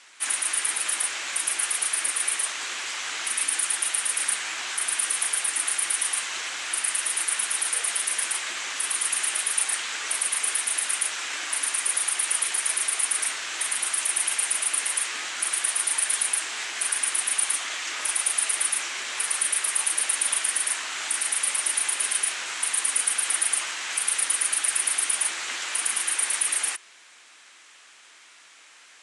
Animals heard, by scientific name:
Tettigonia viridissima